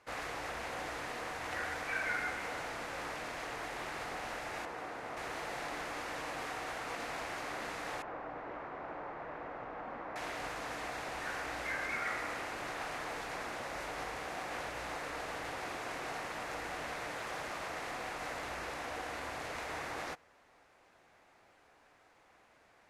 Song from a Yellow-vented Bulbul. Lots of noise from a waterfall, and some echo. Recorded with an Edirol R-09HR.